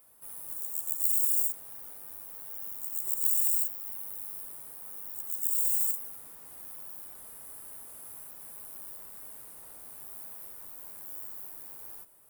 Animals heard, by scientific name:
Chorthippus dorsatus